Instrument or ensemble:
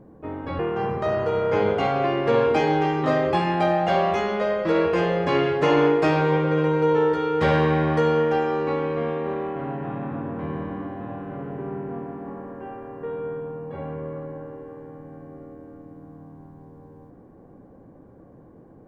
solo piano